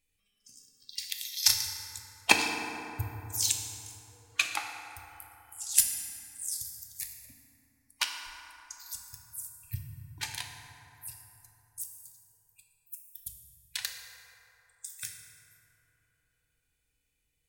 the sound of getting rid of the egg shell